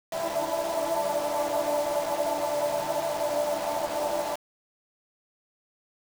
Sweeping Sad Strings
A sweeping, sad, orchestral strings sound.
This was a MIDI improvised at the keyboard with a synth pad voice to give my fingers the right touch for strings. Should have played right into the daw with a MIDI cord because there was lots of distortion translating the MIDI to the daw voice. I used the All Strings orchestral voice in Music Maker's virtual synthesizer - compression and wider stereo helped, then I lowered some of the overbearing bass and brought up the mid-range.
cello, cinematic, dark, deep, dramatic, moody, mournful, movie, orchestra, orchestral, sad, slow, soulful, strings, sweeping, tragic, viola, violin